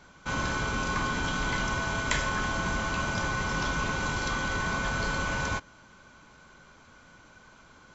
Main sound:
pump